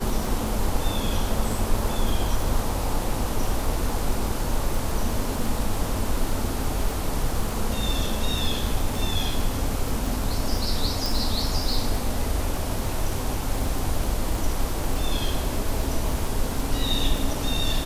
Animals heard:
Blue Jay, Common Yellowthroat